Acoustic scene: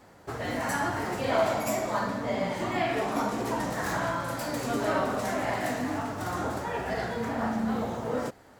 cafe